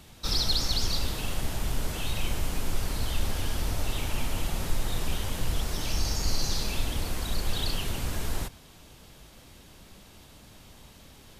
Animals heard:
Chestnut-sided Warbler, Mourning Warbler, Red-eyed Vireo